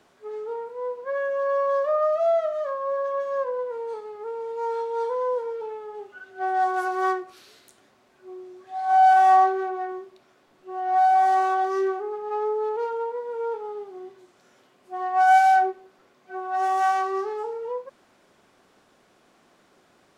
I recorded this Indian bamboo flute as a part of a sound check.